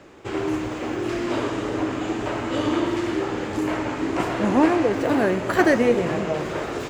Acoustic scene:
subway station